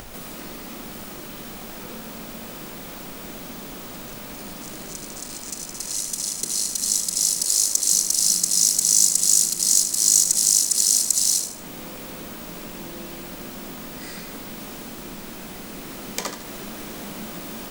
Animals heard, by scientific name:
Chorthippus mollis